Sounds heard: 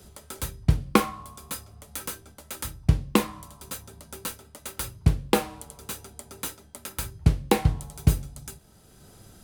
drum, drum kit, percussion, musical instrument, music